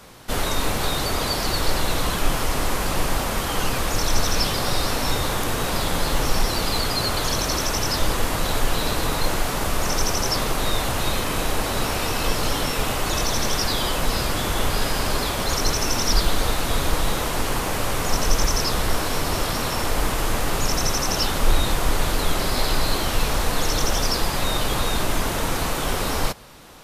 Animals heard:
Green-tailed Towhee, Mountain Chickadee, Red-breasted Nuthatch, Yellow-rumped Warbler